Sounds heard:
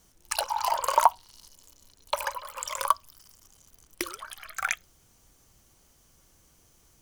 liquid